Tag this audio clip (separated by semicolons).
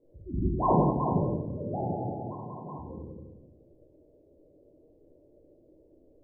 8bit; chippy; chiptone; game; lo-fi; retro; vgm